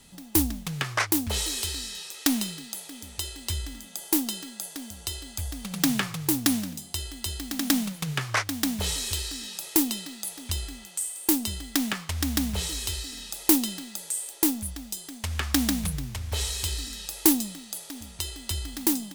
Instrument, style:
drum kit, afrocuban